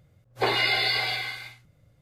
When I came to the strange decision to try recording my poems as songs I looked for ambience around the house. Just a simple smacking together